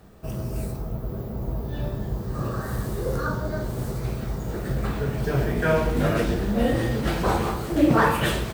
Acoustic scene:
elevator